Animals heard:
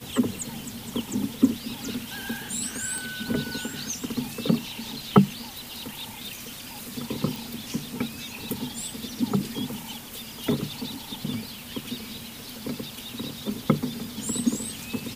Red-cheeked Cordonbleu